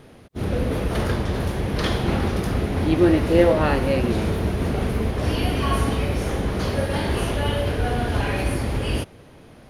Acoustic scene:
subway station